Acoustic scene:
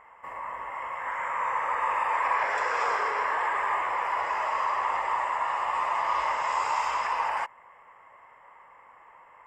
street